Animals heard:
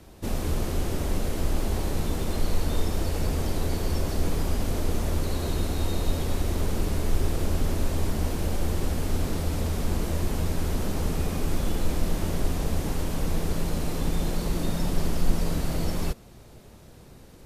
Hermit Thrush, Winter Wren